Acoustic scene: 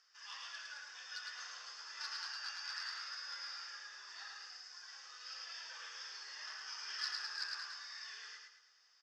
crowded indoor